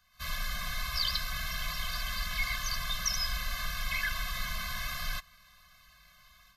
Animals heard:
Eurasian Skylark, Hawaii Amakihi, House Finch, Yellow-fronted Canary